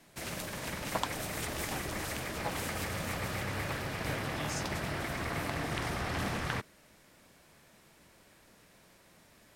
auto truck jeep onboard driving rough terrain dirt rock various speeds slow to stop and pull up MS
auto, dirt, jeep, onboard, pull, rock, rough, stop, terrain, truck, up